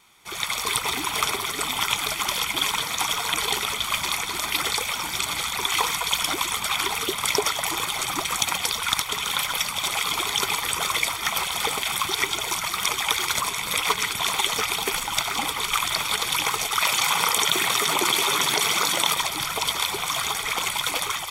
This recording was made along the Ocoee River in Tennessee. It is a combination of 3 or 4 recordings from different locations along the river put into one file.
running-water, tennessee